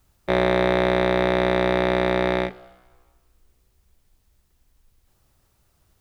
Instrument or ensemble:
accordion